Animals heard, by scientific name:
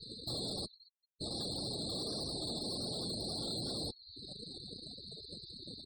Cyclochila australasiae